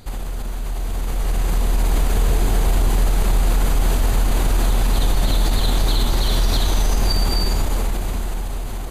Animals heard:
Black-throated Green Warbler, Ovenbird